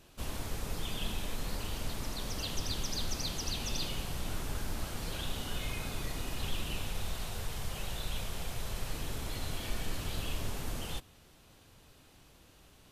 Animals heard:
Eastern Wood pewee, Ovenbird, Red-eyed Vireo, Wood Thrush